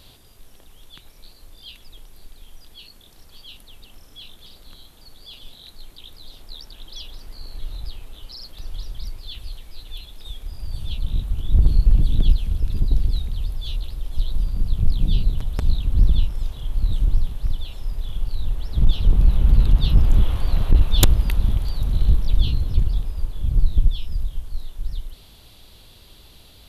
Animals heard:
Eurasian Skylark, Hawaii Amakihi